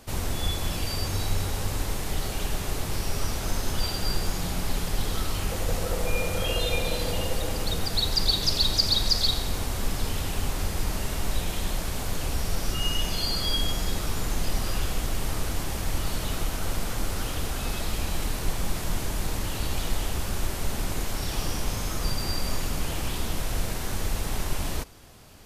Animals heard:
Black-throated Green Warbler, Brown Creeper, Hermit Thrush, Ovenbird, Red-eyed Vireo